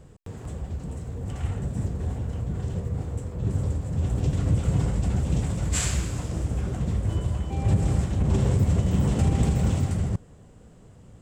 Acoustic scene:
bus